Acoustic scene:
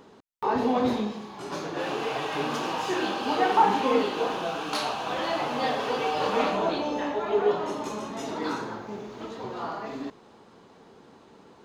cafe